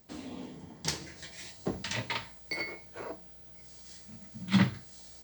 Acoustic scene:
kitchen